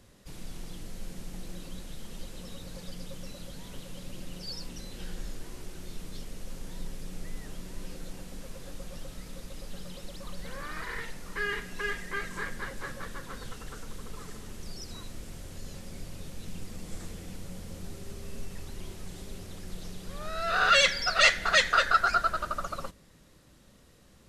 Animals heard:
Erckel's Francolin, Hawaii Amakihi, Warbling White-eye